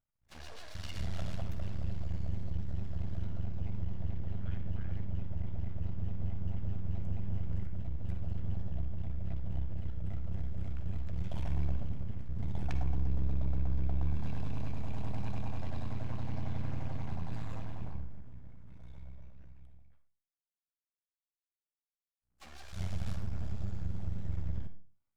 auto old throaty station wagon ext start idle gurgly pull away slowly past mic various
idle, ext, pull, auto, gurgly, throaty, old, station, away, slow, wagon, start